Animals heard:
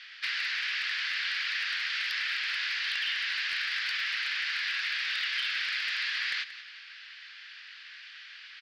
Red-eyed Vireo